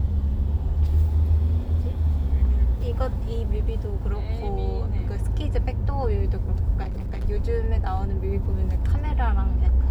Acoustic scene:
car